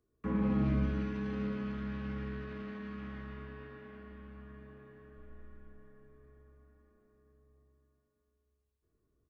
China Gong 01
cymbal cymbals drums one-shot bowed percussion metal drum sample sabian splash ride china crash meinl paiste bell zildjian special hit sound groove beat
crash, zildjian, one-shot, sabian, paiste, percussion, bell, hit, groove, china, cymbals, cymbal, sound, gong, beat, special, drum, sample, ride, drums, metal, bowed, meinl, splash